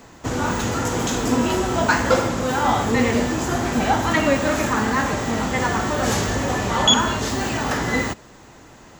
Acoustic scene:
crowded indoor